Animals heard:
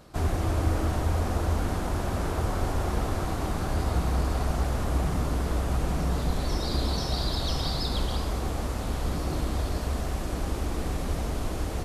Common Yellowthroat